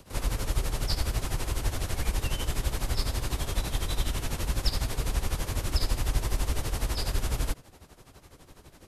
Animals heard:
Eastern Phoebe